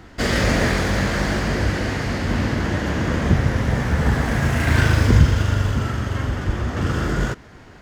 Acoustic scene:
street